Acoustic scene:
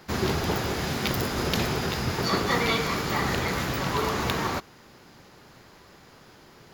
subway station